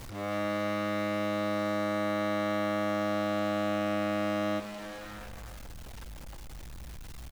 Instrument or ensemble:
accordion